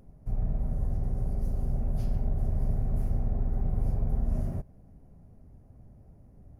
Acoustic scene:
bus